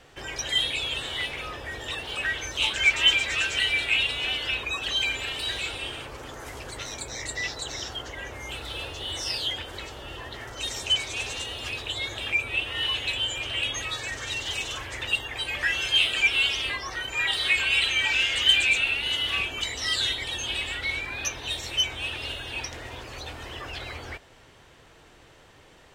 TB1 track08
This recording was done February 27th, 2009, on Sherman Island, California.
california, blackbirds, sherman-island